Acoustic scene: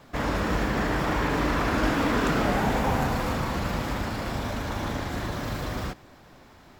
street